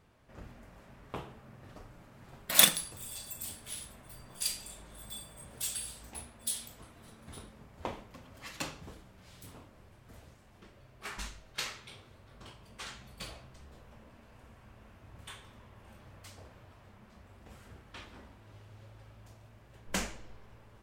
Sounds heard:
door open close, footsteps, keychain